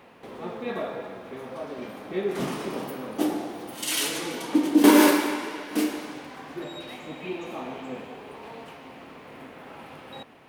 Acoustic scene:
subway station